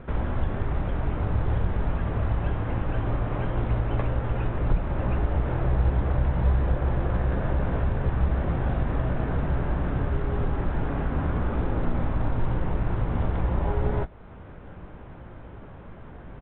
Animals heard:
Rufous-capped Warbler